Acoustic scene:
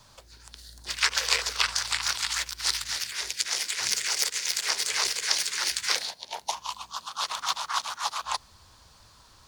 restroom